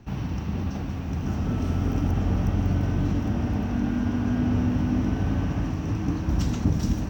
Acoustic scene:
bus